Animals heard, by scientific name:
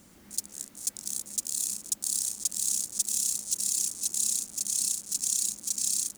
Chorthippus mollis